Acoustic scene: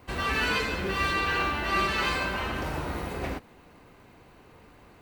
subway station